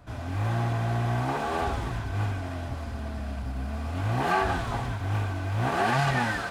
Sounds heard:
vehicle